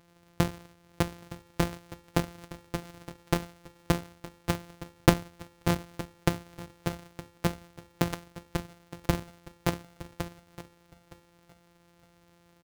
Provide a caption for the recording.
concrete 14a lightshoes walk
Walking on concrete: light shoes. Recorded with a ZOOM H2 in a basement of a house, normalized with Audacity.